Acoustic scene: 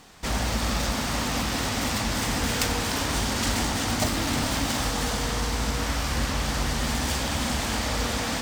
street